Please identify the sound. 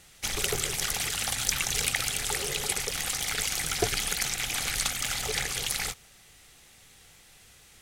rocky-stream-in-mountains-surround-sound-rear
rocky stream in mountains
mountains, rocky, stream